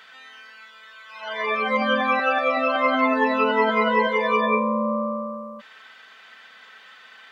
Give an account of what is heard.
Mind Ambient 14
This is the Nord Lead 2, It's my new baby synth, other than the Micron this thing Spits out mad B.O.C. and Cex like strings and tones, these are some MIDI rythms made in FL 8 Beta.
ambient, backdrop, background, electro, glitch, idm, melody, nord, rythm, soundscape